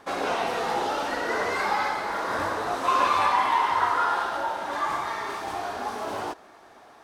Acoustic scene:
crowded indoor